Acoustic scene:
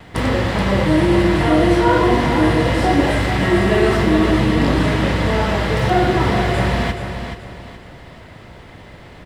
cafe